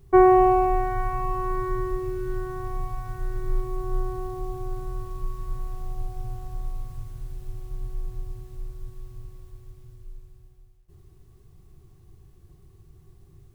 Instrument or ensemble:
grand piano